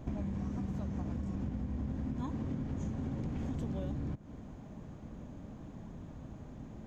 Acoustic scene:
bus